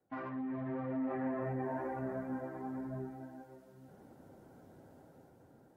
warm basssynth 4101
Just something that gives one the same comfortable, warm feeling when listening to it. I have tried to obtain a synthbass sound which is warm and slightly overdriven. Listening and watching the video on the link, I wanted something that sounded like it was coming from vintage speakers and valve based synths.These samples were made using Reason's Thor synth with 2 multi-wave oscillators set to saw. Thor's filter 1 was set to 18dB Low pass, Thor's waveshaper was used to provide a touch of soft clip followed by Filter 2 also set to low pass.
vintage, warm